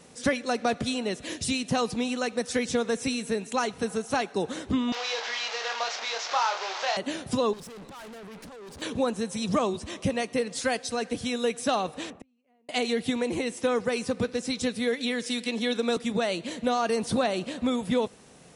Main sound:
speech